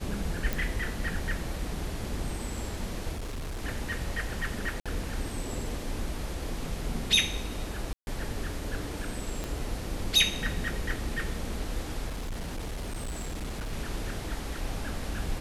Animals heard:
American Robin